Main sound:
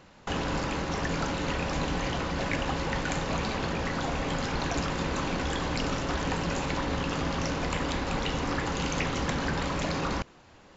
pump